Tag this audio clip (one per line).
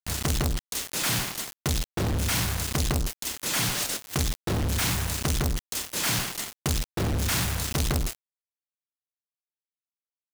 processed
hip
hop
drum
beat